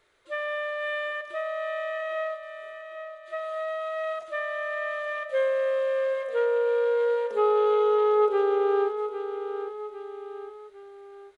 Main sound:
saxophone